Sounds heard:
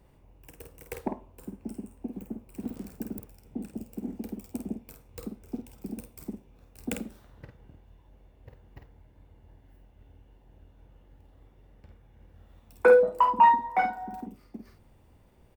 keyboard typing, phone ringing